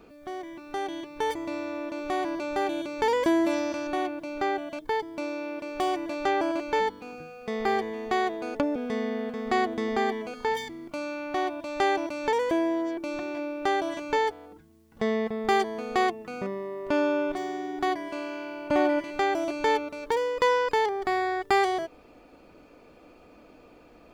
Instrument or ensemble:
acoustic guitar